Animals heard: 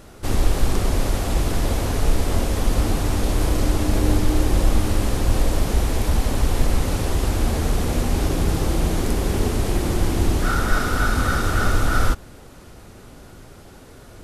American Crow